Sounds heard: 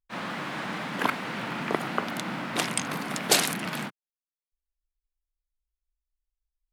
waves and surf, wind, ocean, water